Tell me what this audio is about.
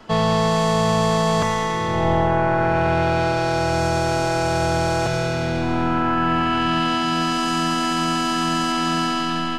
Pad rich
A short rich pad sample made using organic in Linux Multimedia Studio
lmms, linux, pad, multimedia, studio, organic, rich